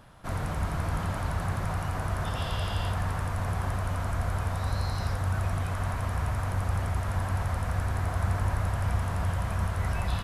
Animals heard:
Red-winged Blackbird, Warbling Vireo